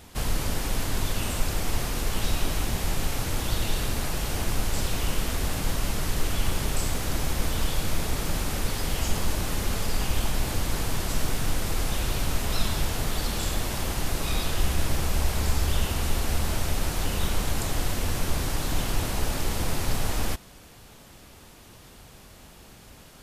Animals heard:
Red-eyed Vireo, Yellow-bellied Sapsucker